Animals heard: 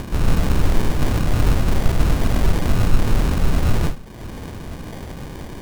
Black-throated Blue Warbler